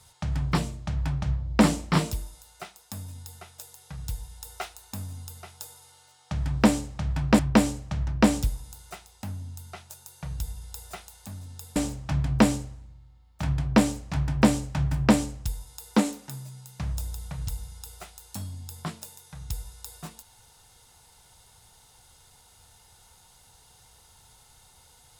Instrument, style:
drum kit, latin